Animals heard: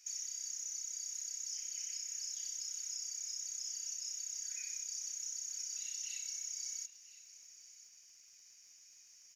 Black-faced Antthrush, Buff-breasted Wren, Cobalt-winged Parakeet, Ringed Woodpecker, unidentified bird